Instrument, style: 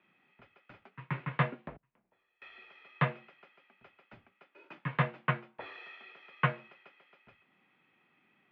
drum kit, rock